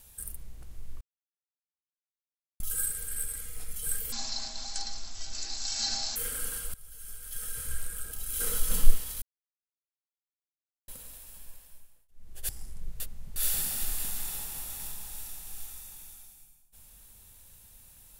Miked at 3-4" distance.
Salt poured into metal and glass receptacles.
pour, salt, sand, shake, shaker